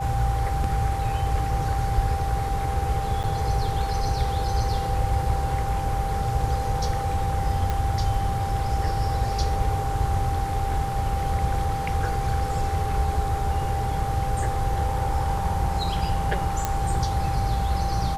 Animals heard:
Common Yellowthroat, Gray Catbird, unidentified bird